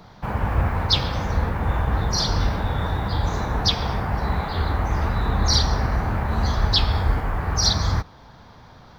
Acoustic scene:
park